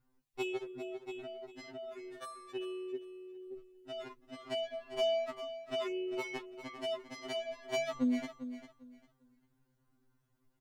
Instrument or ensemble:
acoustic guitar